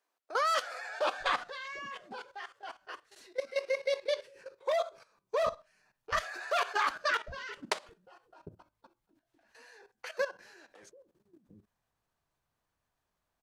maniac joker evil crazy stupid dumb man laugh laughter CLIPPED
laugh, crazy, dumb, evil, joker, laughter, man, maniac, clipped, stupid